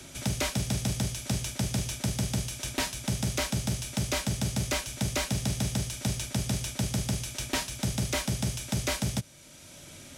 amen loop 2
amen, drum, loop